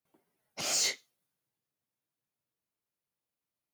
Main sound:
sneeze